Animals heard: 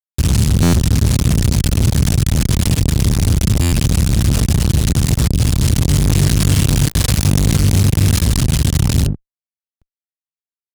Red-eyed Vireo